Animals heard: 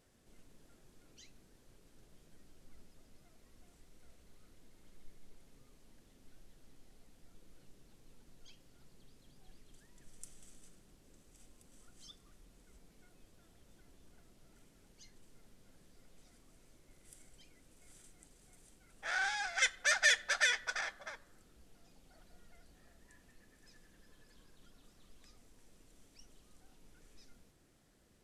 Erckel's Francolin, Hawaii Amakihi